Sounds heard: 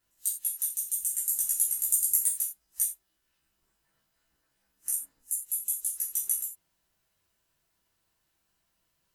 bicycle, vehicle